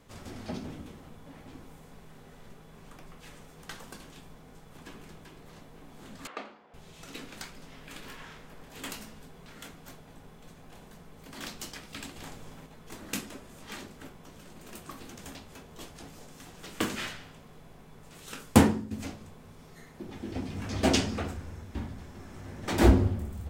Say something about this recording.
metal file cabinet Opening of the first drawer seach through files closing the first drawer.... Opening of second drawer search through paper and close the metal drawer